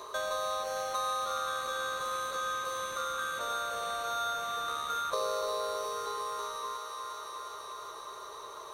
Micron Hi Tone 1
Alesis Micron Stuff, The Hi Tones are Kewl.